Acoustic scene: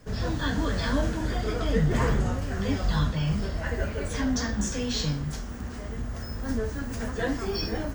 bus